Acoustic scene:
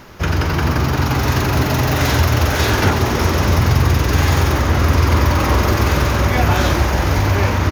street